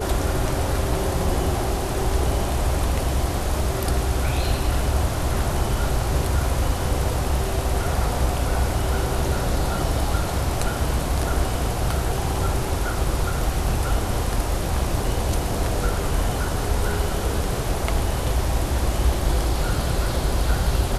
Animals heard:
American Crow